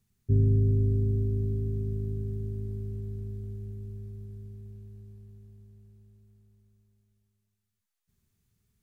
G#maj BassChord 100bpm
G# Major Bass Chord